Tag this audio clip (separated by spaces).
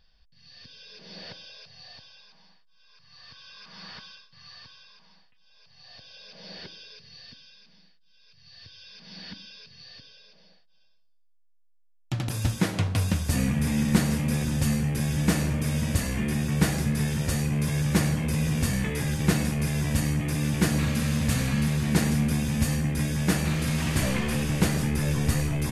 alternative heavy-metal industrial